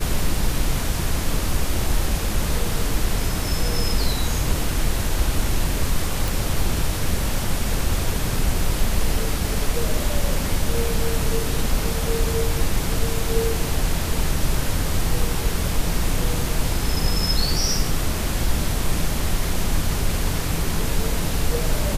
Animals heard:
Black-throated Green Warbler, Mourning Dove